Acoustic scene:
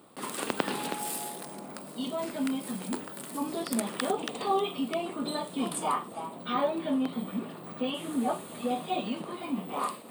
bus